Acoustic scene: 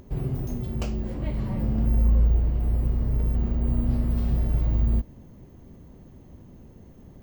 bus